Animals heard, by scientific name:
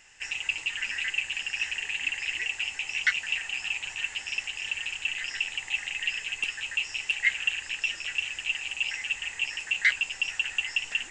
Boana bischoffi, Leptodactylus latrans